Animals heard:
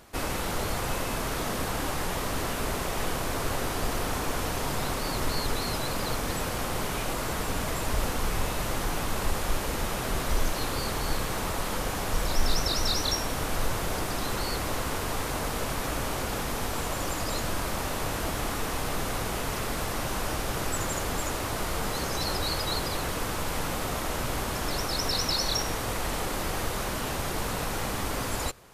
MacGillivray's Warbler, Mountain Chickadee, Red-breasted Nuthatch, Yellow-rumped Warbler